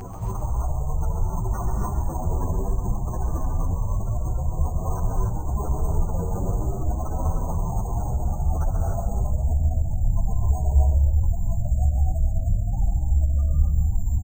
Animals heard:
American Goldfinch